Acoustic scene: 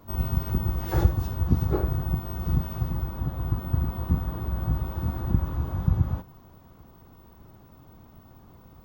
elevator